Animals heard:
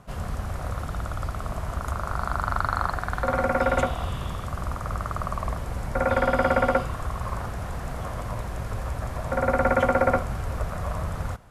Red-winged Blackbird, unidentified bird